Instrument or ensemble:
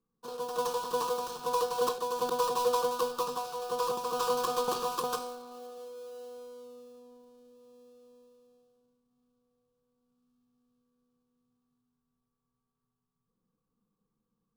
dan tranh